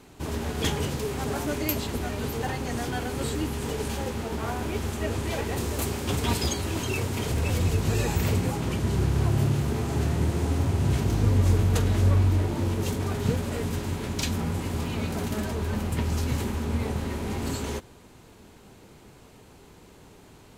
busTrip Omsk st70thAnniversaryOktyabrya 20120212
Trip in the bus (route #14).
Russian talk.
Low-pass filter on 77Hz
Omsk city, West Siberia, Russia.
st. 70 October (ул. 70-летия Октября)
2012-02-12
bus-stop, town, Siberia, West-Siberia, Russia, noise, bus, russian-talk, Omsk, talk, passenger, people, urban, 2012, transport, city, trip